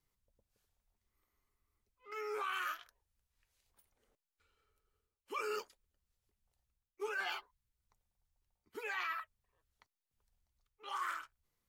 Aaron Helm
Some good fighting screams
fight, funny, gut, scream, flying, punch